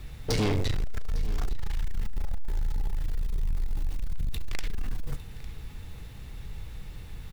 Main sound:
mosquito